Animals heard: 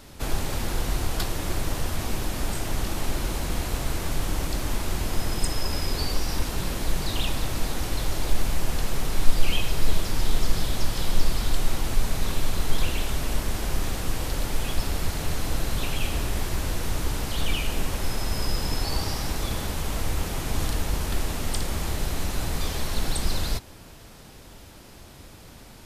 Black-throated Green Warbler, Chestnut-sided Warbler, Ovenbird, Red-eyed Vireo, Yellow-bellied Sapsucker